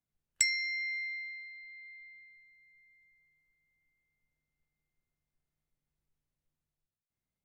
Hand Bells, High-C, Single
A single hand bell strike of the note High-C.
An example of how you might credit is by putting this in the description/credits:
The sound was recorded using a "H1 Zoom V2 recorder" on 15th March 2016.
bells, instrument, percussion, single